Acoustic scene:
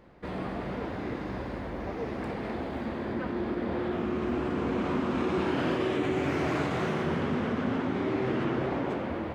street